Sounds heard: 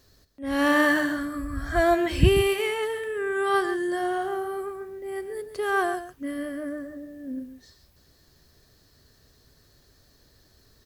female singing, human voice, singing